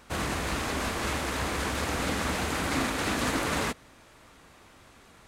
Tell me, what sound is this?
Some thunderclaps and a little bit of rain on tin roof.